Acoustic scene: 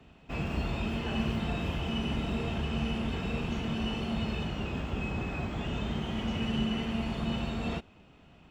subway